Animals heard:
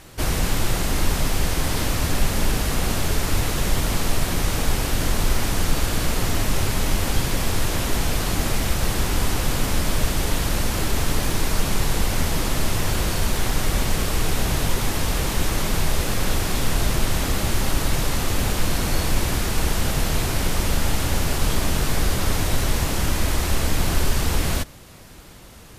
Black-throated Green Warbler